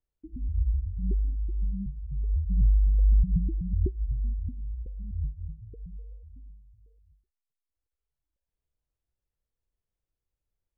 Heavily processed VST synth sounds using various filters, delays, flangers and reverb.
Blips, Sub, Trippy, VST, VSTi, Water